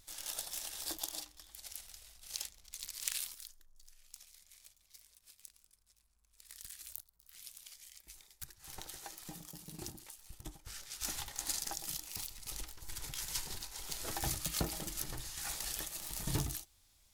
Crunching Paper Dry
Recorded using a Rode NT1-A into Zoom H4N Pro. Great for foley type handling sounds.
Crunching, Foley